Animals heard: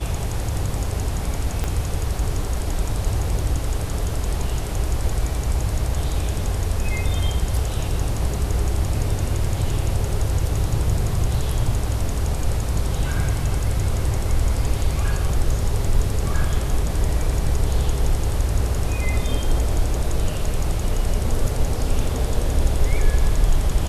Red-bellied Woodpecker, Wood Thrush